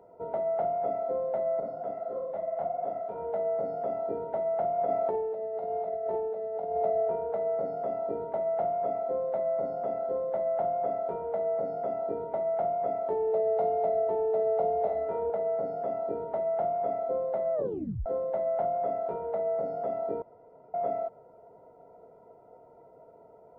Piano loops 076 octave up long loop 120 bpm
120, 120bpm, bpm, free, loop, music, Piano, pianomusic, reverb, samples, simple, simplesamples